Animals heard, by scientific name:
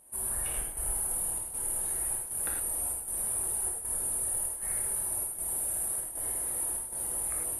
Okanagana occidentalis